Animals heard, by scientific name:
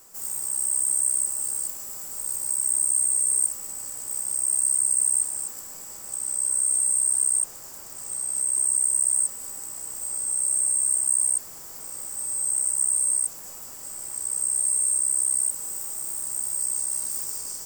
Pteronemobius heydenii